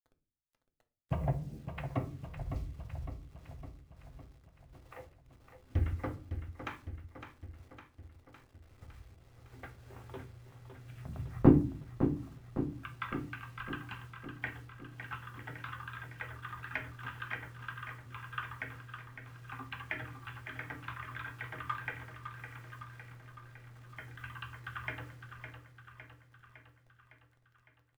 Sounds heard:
door open close, footsteps, keyboard typing, light switch